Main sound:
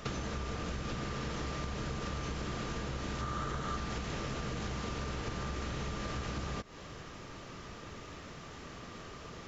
fan